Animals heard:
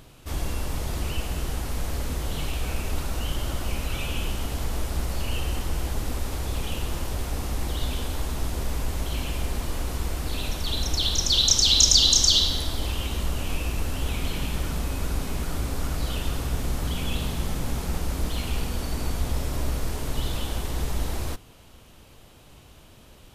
Black-throated Green Warbler, Hermit Thrush, Ovenbird, Red-eyed Vireo, Scarlet Tanager